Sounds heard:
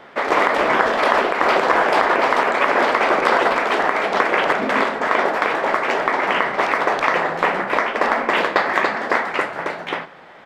applause, human group actions